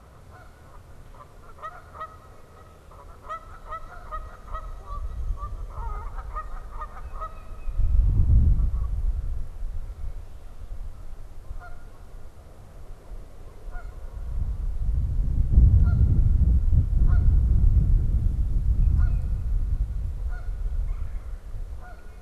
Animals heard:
Canada Goose, Red-bellied Woodpecker, Tufted Titmouse